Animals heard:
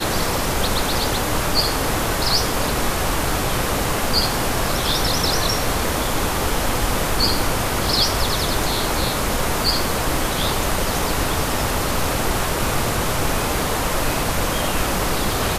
Dusky Flycatcher, Fox Sparrow, MacGillivray's Warbler, Red-breasted Nuthatch